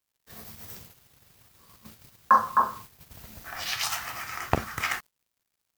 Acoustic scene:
restroom